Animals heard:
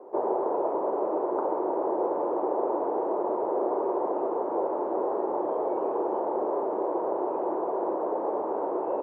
Hermit Thrush, Ovenbird, Red-eyed Vireo